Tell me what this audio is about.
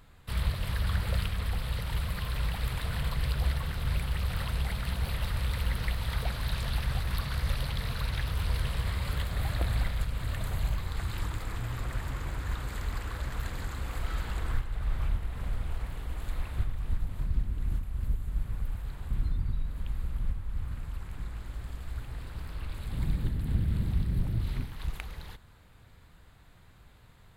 Regents Park - Waterfall